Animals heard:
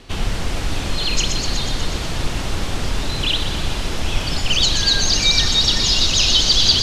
Hermit Thrush, Indigo Bunting, Red-eyed Vireo